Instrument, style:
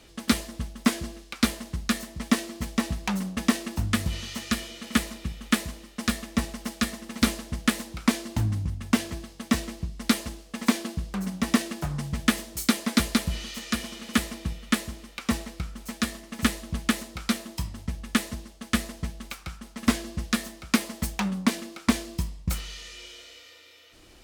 drum kit, neworleans